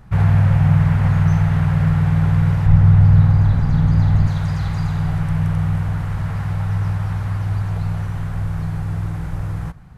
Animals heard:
Black-capped Chickadee, Ovenbird